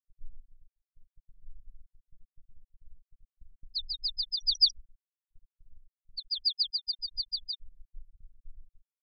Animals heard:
Dark-eyed Junco, unidentified bird